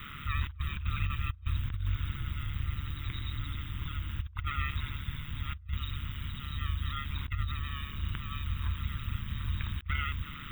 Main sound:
mosquito